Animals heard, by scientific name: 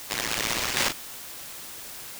Omocestus raymondi